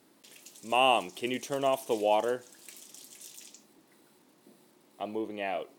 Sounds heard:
speech, human voice